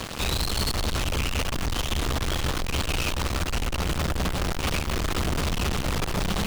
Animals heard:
Eastern Wood pewee, Red-eyed Vireo, Scarlet Tanager